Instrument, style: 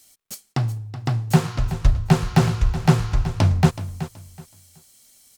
drum kit, rock